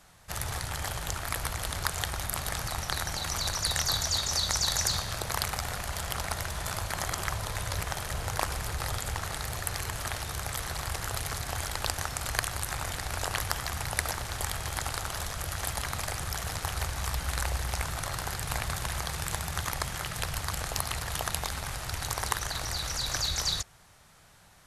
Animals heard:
Ovenbird